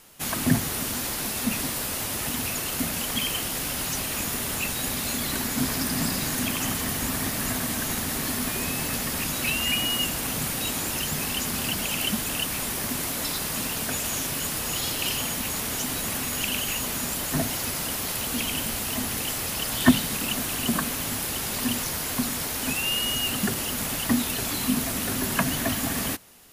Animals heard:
Blue-naped Mousebird, Yellow-breasted Apalis